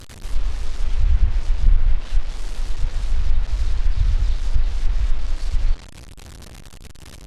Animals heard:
Ovenbird, Red-eyed Vireo